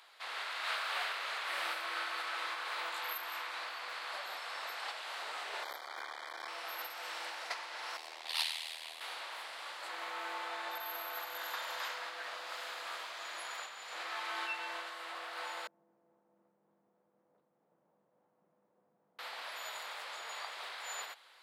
Westminster - Big Ben
ambiance, ambience, ambient, atmosphere, background-sound, city, field-recording, general-noise, london, soundscape